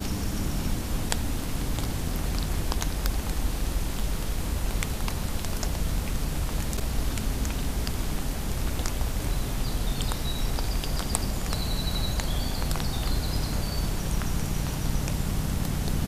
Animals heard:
Winter Wren